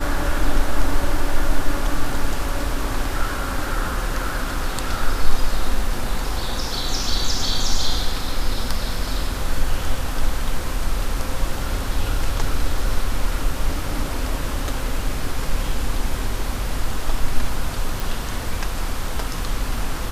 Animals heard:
American Crow, Ovenbird